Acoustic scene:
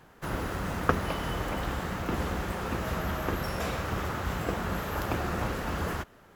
subway station